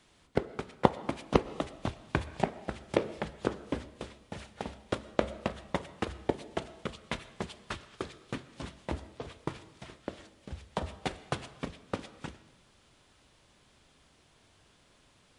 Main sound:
footsteps